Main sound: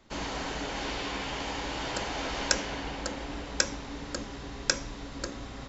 valve